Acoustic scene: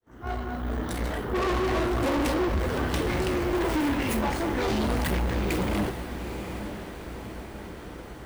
park